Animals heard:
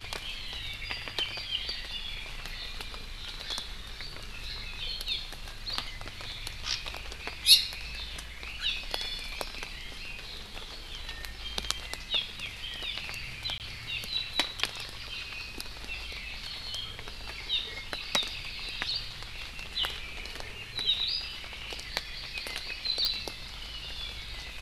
Apapane, Hawaii Amakihi, Iiwi, Red-billed Leiothrix